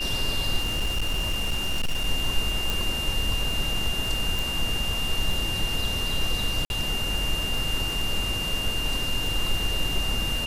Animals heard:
Chestnut-sided Warbler, Ovenbird